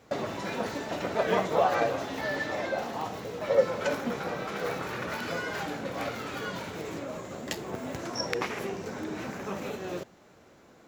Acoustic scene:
crowded indoor